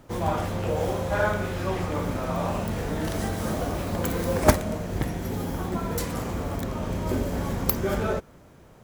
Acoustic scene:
subway station